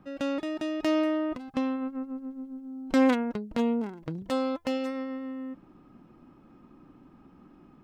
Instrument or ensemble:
acoustic guitar